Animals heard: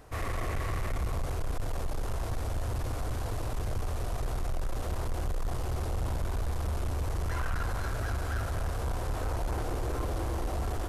American Crow, Red-bellied Woodpecker, unidentified bird